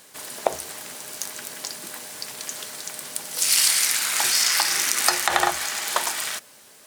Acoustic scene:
kitchen